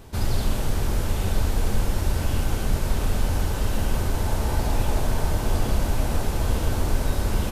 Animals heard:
Ovenbird, Red-eyed Vireo